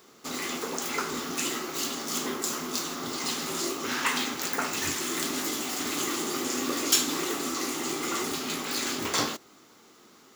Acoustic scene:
restroom